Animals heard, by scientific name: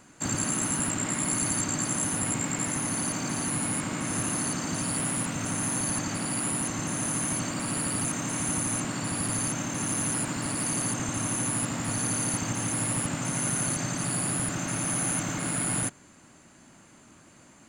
Polionemobius taprobanense